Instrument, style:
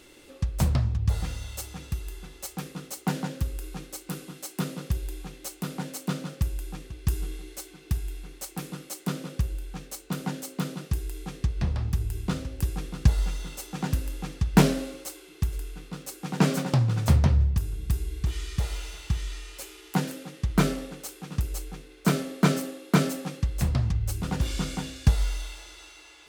drum kit, jazz